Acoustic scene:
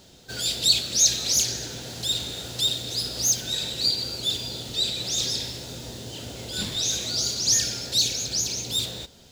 park